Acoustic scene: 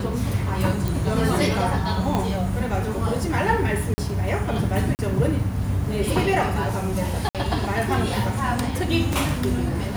restaurant